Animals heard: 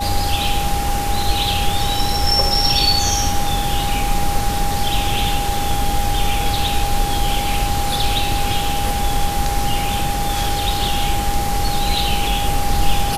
Black-throated Green Warbler, Blue Jay, Eastern Wood pewee, Red-eyed Vireo